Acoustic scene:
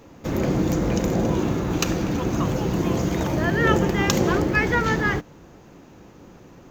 park